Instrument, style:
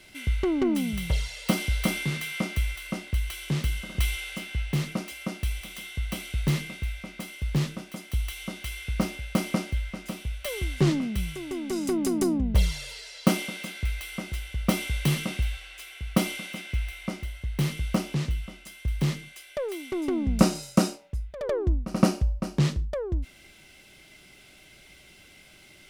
drum kit, neworleans